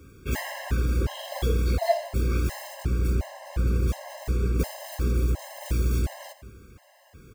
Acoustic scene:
bus